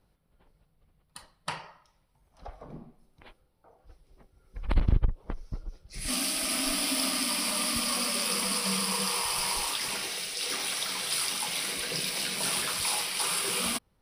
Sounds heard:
door open close, light switch, running water